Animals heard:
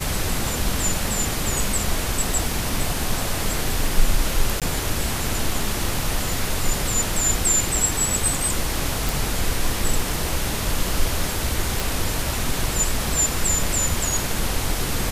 Golden-crowned Kinglet